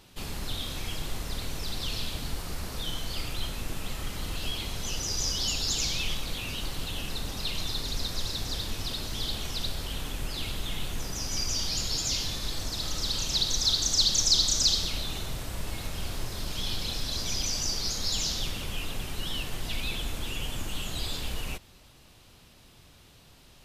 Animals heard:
Black-and-white Warbler, Chestnut-sided Warbler, Mourning Warbler, Ovenbird, Red-eyed Vireo, Scarlet Tanager